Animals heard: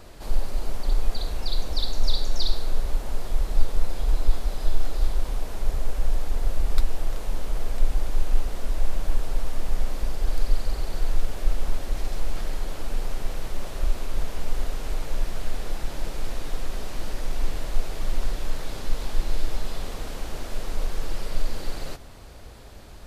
Ovenbird, Pine Warbler